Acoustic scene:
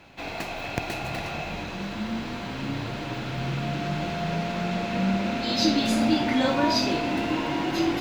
subway